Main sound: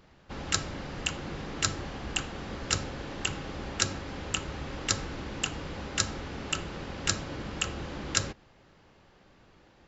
valve